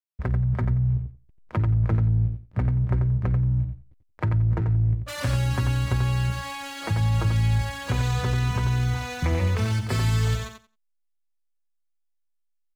14 music mix(8) aL
Modern Roots Reggae 14 090 Bmin A Samples
090, 14, A, Bmin, Modern, Reggae, Roots, Samples